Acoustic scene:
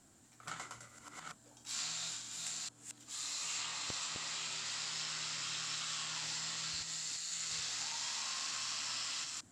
restroom